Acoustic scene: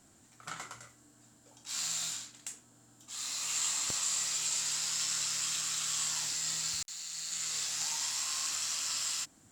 restroom